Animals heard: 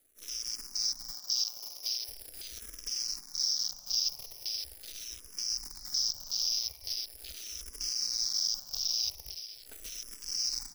Black-faced Antthrush, Buff-throated Woodcreeper, Hauxwell's Thrush, Piratic Flycatcher, Screaming Piha